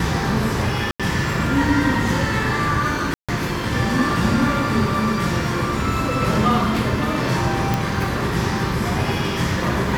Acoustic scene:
cafe